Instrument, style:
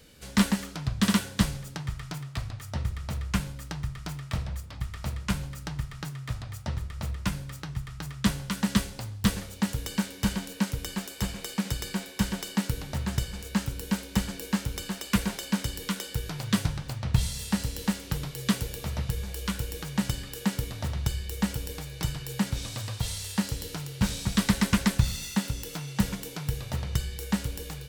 drum kit, latin